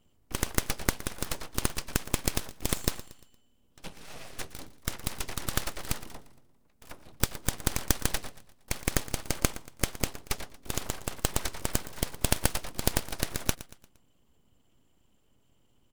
loading a typewriter with paper and typing a few lines of gibberish.
recorded with rode podmic.